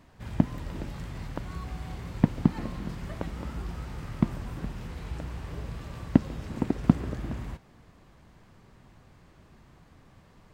prelude 2 fireworks
4th of July, 2006. Personal fireworks, cars, crowd and misc. sounds. Many people were waiting to watch the fireworks at the Ballpark in Arlington TX. The display usually follows the game, but the game was delayed an hour and a half due to rain. Recorded in the parking lot of Sixflags mall (H360 and Division Street). Recorded with ECM-99 to SonyMD. The score: Toronto Blue Jays 3 - Texas Rangers 2
field-recording, fireworks